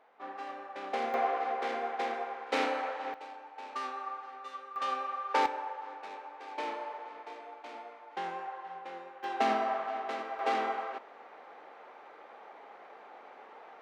Back, Ground, Maj
Tape-fodder, mangled atmospherics, musical.
misaligned, musical, snippet, tape-fodder, warbled